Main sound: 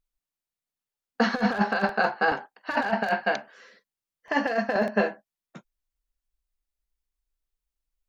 laughter